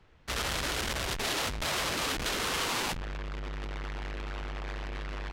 noisy feedbacks
feedbacks recorded with contact microphones on metal objects + plenty of distortion (BOSS Super OverDrive SD-1 Pedal)!